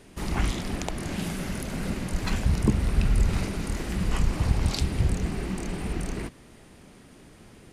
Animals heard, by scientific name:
Stauroderus scalaris